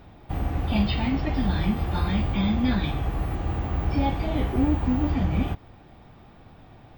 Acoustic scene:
bus